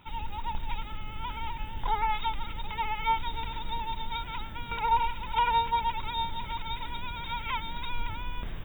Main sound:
mosquito